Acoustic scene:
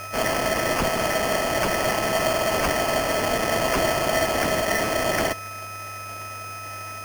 residential area